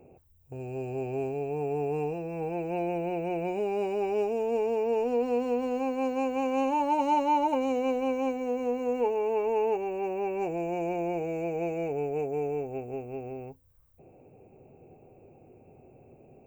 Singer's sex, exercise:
male, scales